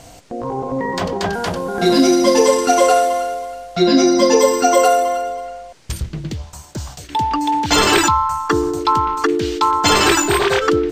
Spielautomaten Sound
Slots, Sound, One